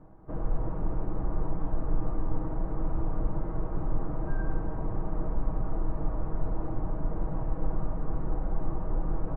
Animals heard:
Blue Jay, Eastern Wood pewee